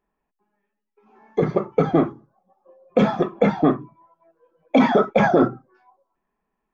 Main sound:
cough